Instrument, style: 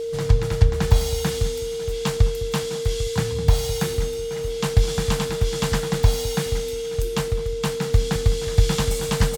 drum kit, afrobeat